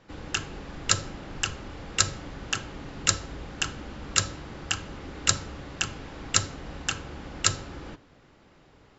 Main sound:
valve